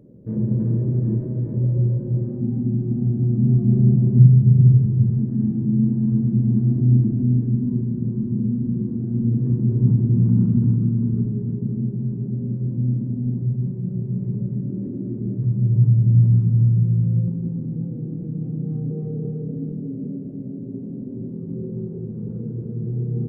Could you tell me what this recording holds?
Ghost wails
A sound made to envoke eerie creepy feelings.
Could be used in a creepy animation, or location in
a game. It was created from a clip of me humming.
This sound, like everything I upload here,
ghost, eerie, creepy, synthetic, sinister, atmosphere, fearful, free, voice, howl, spook, night, spooky, spectre, atmospheric, scary, voices